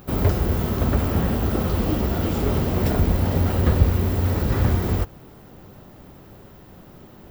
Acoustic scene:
subway station